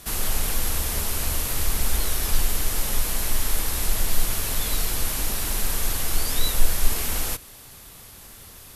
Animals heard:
Hawaii Amakihi